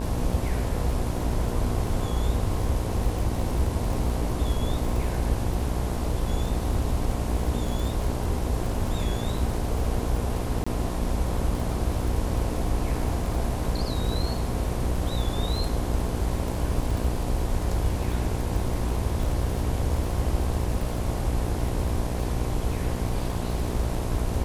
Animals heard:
Eastern Wood-Pewee, Veery